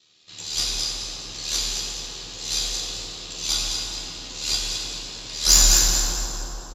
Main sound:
slide rail